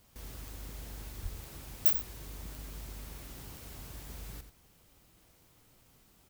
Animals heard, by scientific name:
Poecilimon zimmeri